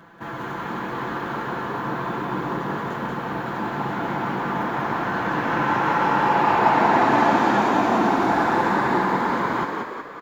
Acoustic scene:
street